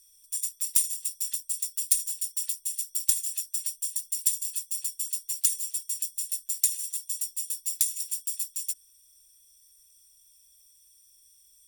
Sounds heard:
tambourine, percussion, musical instrument, music